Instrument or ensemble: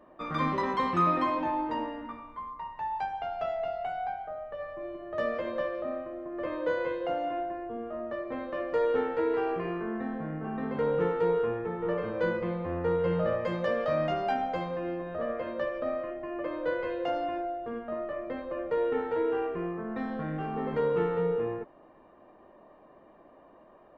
solo piano